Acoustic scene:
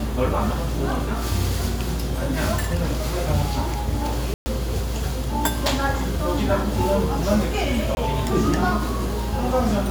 restaurant